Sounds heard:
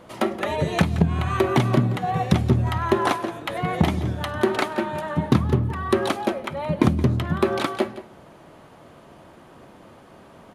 singing, human voice